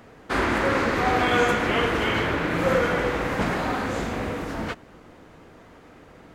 Ambience in front of a bar near a street. People talking in front of the bar (in german), cars passing by on the street in front of the bar.
Recorded with a spaced array of 2 KM184 (front) and 2 KM185 (surround) into a Zoom H6.